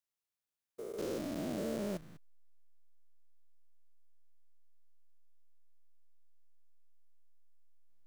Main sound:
throat clearing